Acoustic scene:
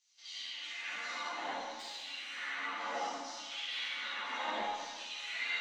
cafe